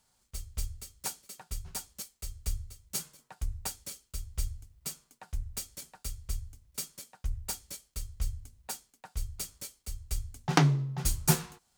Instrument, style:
drum kit, middleeastern